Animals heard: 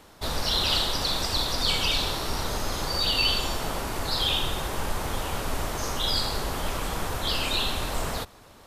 Black-throated Green Warbler, Ovenbird, Red-eyed Vireo